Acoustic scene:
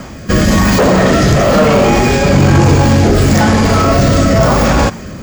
cafe